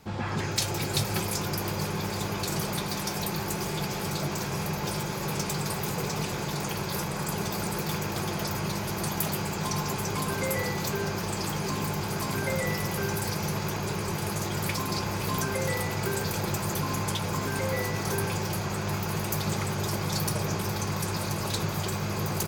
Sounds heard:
microwave, phone ringing, running water